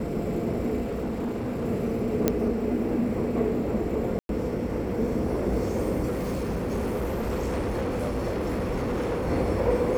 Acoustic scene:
subway